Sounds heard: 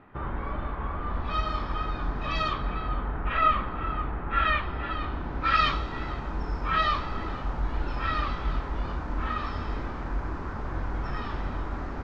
gull and seagull, bird, wild animals, animal